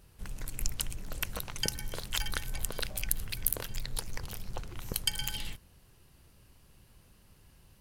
01 cat eating - close 1:14:2008
Cats love to eat food. Recorded with the built-ins on a Sony D50, close in.
catfood, licking, cat